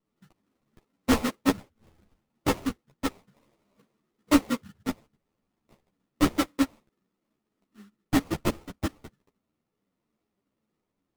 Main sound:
cough